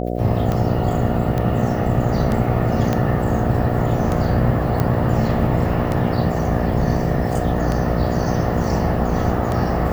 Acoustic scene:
residential area